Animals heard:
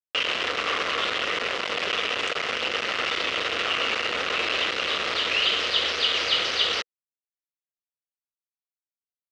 Common Raven, Great Crested Flycatcher, Ovenbird, Red-eyed Vireo